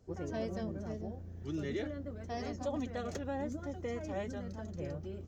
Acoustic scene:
car